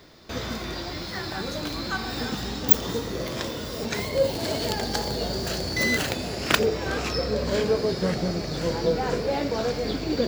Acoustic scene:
park